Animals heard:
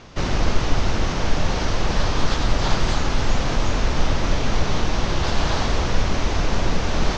Blackburnian Warbler